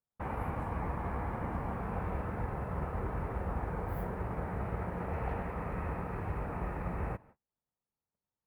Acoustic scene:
street